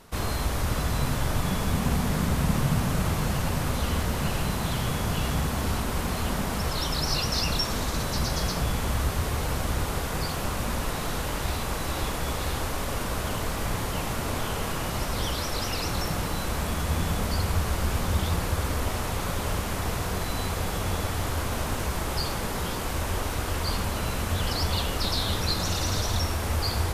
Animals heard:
Dusky Flycatcher, MacGillivray's Warbler, Mountain Chickadee, Spotted Towhee, Steller's Jay, Western Tanager